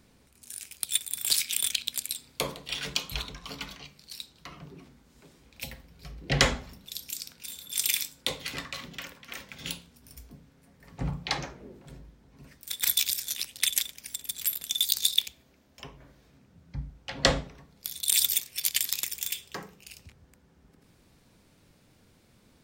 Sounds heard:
door open close, keychain